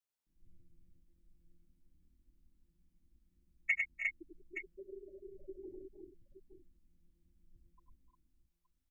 Chris' window noise
The sound of the wind howling against the window pane in my friends apartment. Plastic blinds can be heard striking a window pane on the other side of the room.
sound-effect, atmosphere